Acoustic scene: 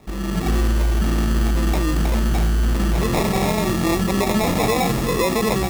restaurant